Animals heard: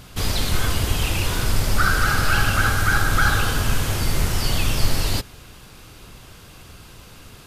American Crow, Louisiana Waterthrush, Red-eyed Vireo